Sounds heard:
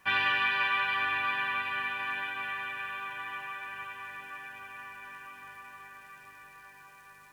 musical instrument, music